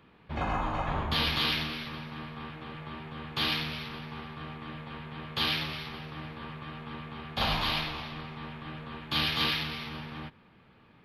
Short electronic percussive piece with tension. Percussion concept recorded on a Roland MC-50 sequencer played through a Korg NX5R sound module. Recorded at 12:30 AM EST
anxiety, electronic, midi, percussion, tension